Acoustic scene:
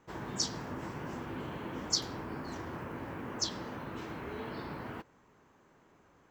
residential area